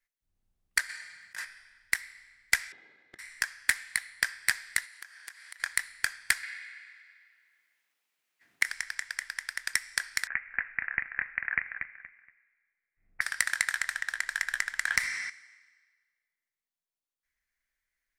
castanets wet
Samples of castanets, rolls, short grooves, etc. with added quality reverb
castanets, flamenco, percussion, roll, wood